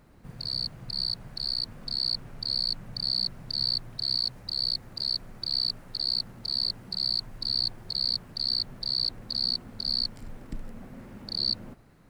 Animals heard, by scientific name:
Eumodicogryllus bordigalensis